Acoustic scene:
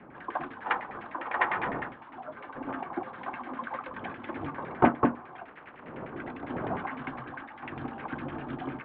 kitchen